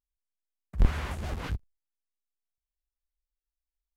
The result of a blending of a couple different sounds in Figure53's QLab program made to sound like a violent needle rip on a record. Beefier than the common 'zipper' sound.